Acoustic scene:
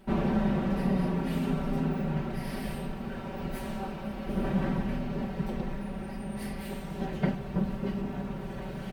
bus